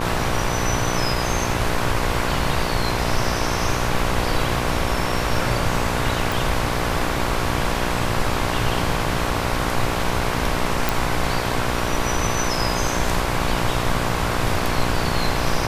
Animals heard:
Black-throated Blue Warbler, Black-throated Green Warbler, Red-eyed Vireo